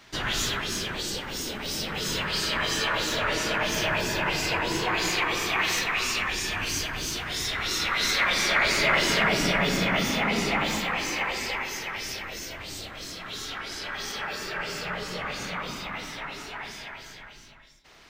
Phaser Effect 002
audacity, Effect, Phaser